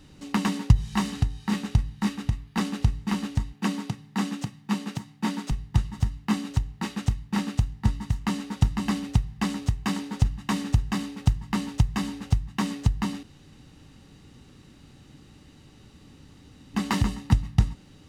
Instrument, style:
drum kit, country